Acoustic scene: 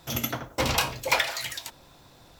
kitchen